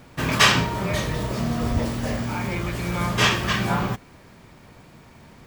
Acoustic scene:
restaurant